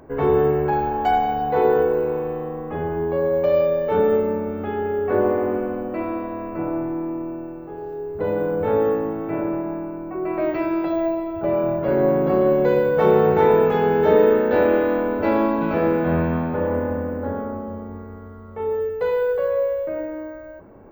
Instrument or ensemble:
solo piano